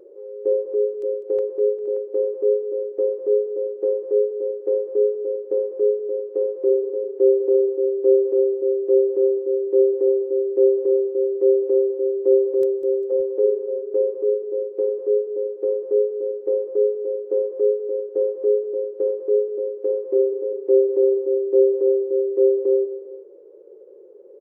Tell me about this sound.
Internal Flight
The sound of soaring or an outer body experience.
flight, understanding, spiritual